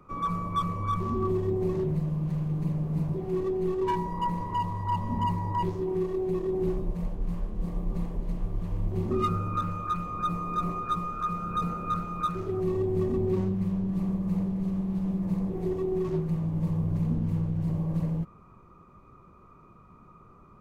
A raw random data noise with effects extracted from computer random data